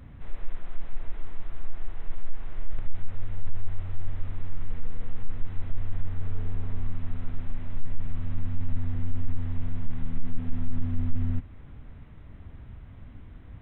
reverse bowl 09 remix
It sounds a little spooky, like something is going to happen. Edited in 1.3.5-beta. I added a little equalization, a little flanger and reversed it.